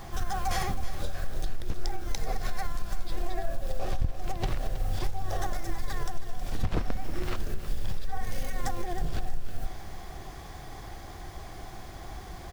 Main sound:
mosquito